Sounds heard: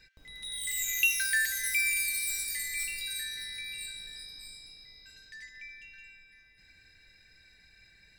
chime, bell